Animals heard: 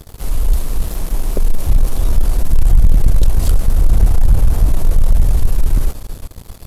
Hawaii Amakihi